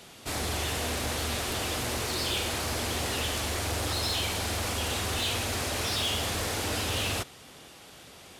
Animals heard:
Red-eyed Vireo